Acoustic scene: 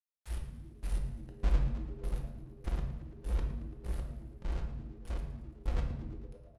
street